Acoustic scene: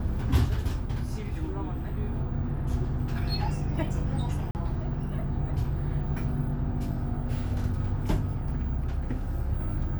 bus